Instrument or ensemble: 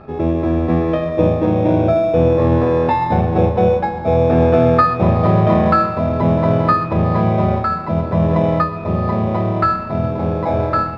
solo piano